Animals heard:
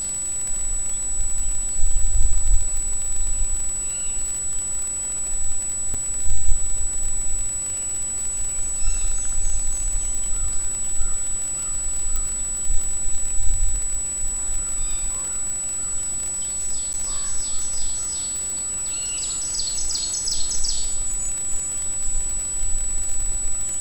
American Crow, American Robin, Black-and-white Warbler, Blue Jay, Brown Creeper, Common Raven, Hairy Woodpecker, Ovenbird, Pine Warbler, Rose-breasted Grosbeak